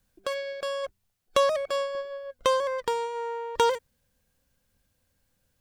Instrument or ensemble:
acoustic guitar